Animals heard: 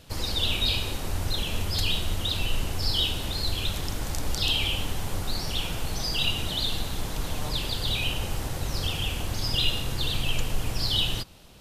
Red-eyed Vireo